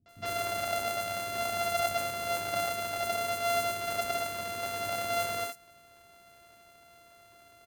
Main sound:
vacuum cleaner